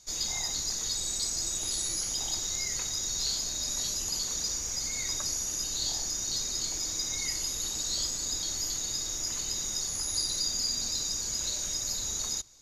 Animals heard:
Spot-winged Antshrike